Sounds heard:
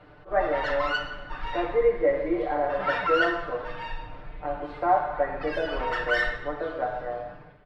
human voice